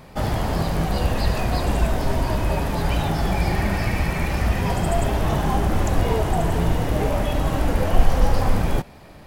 A 35 sec; recording made in january 2006 in the courtyard of Alliance-Ethio-Française in Addis Abeba. Birds, buzzards, shoutings and the distant sound of city traffic. Recorded cheaply with an Archos mp3 player.